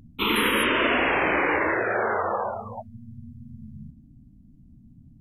I took a picture of Pencilmation's Profile Photo face that I out and put it into the VirtualANS. To me, it sounds like it's building up to something and sounds like the THX logo, but then fails to build up to it at the end as if a sci-fi weapon failed to fire. 03/03/2003 (Russo-Georgian Sci-Fi) were end. 08/08/2008 (Russo-Georgian War)